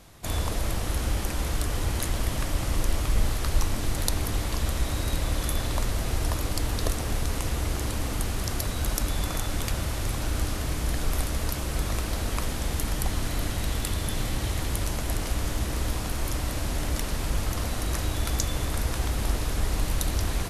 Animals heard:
Black-capped Chickadee